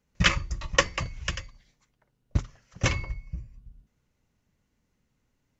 awfulTHEaudio runterfallen 04
2 things falling on an carpet ground touching an metal chair, taken with AKGc4000b
thing, metal, carpet, ground, falling-down